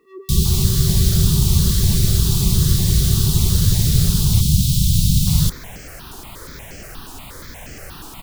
Triangle wave ringing
An eerie kind of ring in a sci-fi setting.
Created using Chiptone
sounddesign, noise, effect, fx, future, synth, game, lo-fi, digital, weird, 8-bit, electric, electronic, retro, abstract, video-game, sound, glitch, video, sound-design, alien, freaky, strange, videogame, machine, soundeffect, sfx, sci-fi